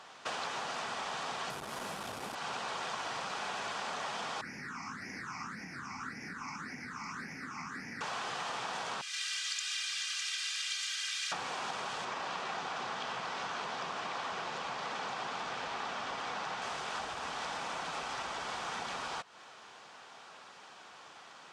Recording of a fast flowing river.